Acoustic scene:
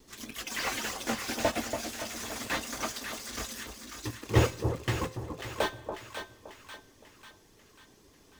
kitchen